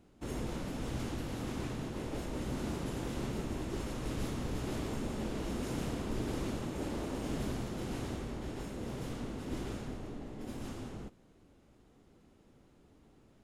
0309 Train over bridge from below 3
Train, metro passing over the bridge, recording from below the bridge.
20120616
field-recording, korea, metro, seoul, train